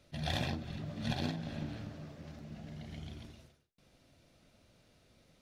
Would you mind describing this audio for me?
Idle rev sound.
auto, automobile, burble, car, dragster, drive, engine, fast, hot-rod, idle, ignition, machine, modified, motor, mustang, racing, rev, revving, start, starting, throaty, tuned, vehicle, vroom